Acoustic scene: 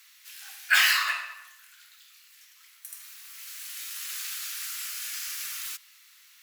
restroom